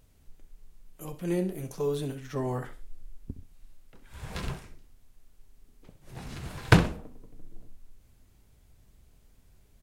Closing and opening a drawer
recorded with a condenser mic, closing and opening drawer.
close, drawer, open